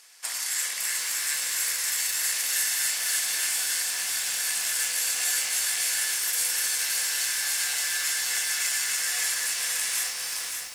Man grinding with little hand grinder in my backyard.
Recorded with tascam dr-07 A/B from balcony (cca 7 meters high)
metal, industry, tools